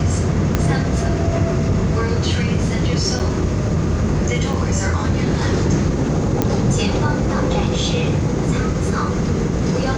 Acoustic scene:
subway